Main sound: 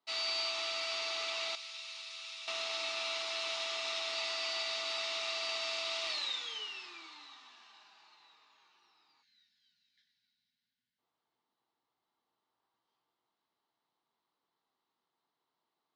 vacuum cleaner